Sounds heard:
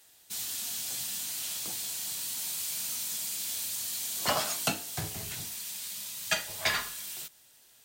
cutlery dishes, running water